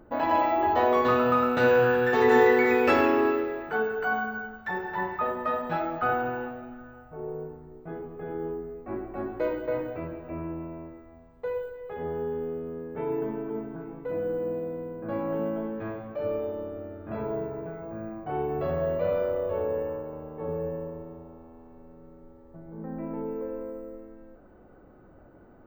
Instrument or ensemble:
solo piano